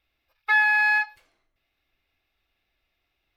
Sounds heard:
wind instrument and woodwind instrument, musical instrument, music